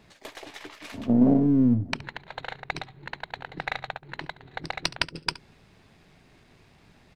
Sound of flight taking off.